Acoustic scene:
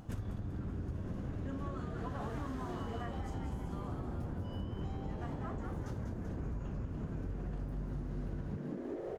bus